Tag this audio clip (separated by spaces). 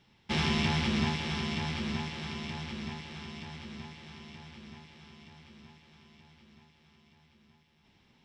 Snare Hi Beat Music Hat Hip Faux Propellerheads Live Loop Snickerdoodle Guitar Funk Drum Drums Hop Electronic Reason Groove Acoustic Bass BPM String Nylon Kick